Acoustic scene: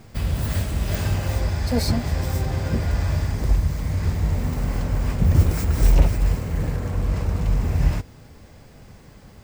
car